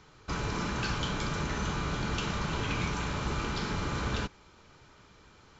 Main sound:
pump